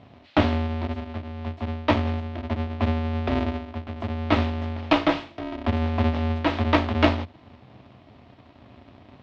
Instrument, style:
drum kit, hiphop